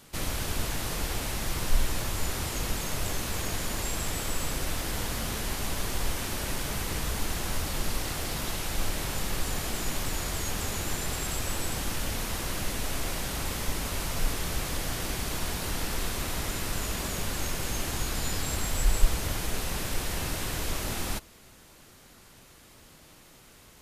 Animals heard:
Golden-crowned Kinglet, Yellow-rumped Warbler